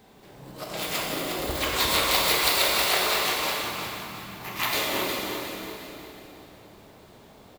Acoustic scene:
restroom